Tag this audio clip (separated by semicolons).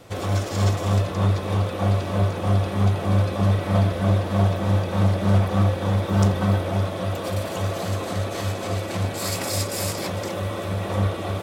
Maschine; Senheisser; 416; Sound; Circle; Devices; MKH; Field-recording; Pottery; Circular